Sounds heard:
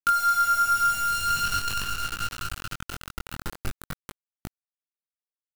marimba and xylophone, mallet percussion, percussion, musical instrument, music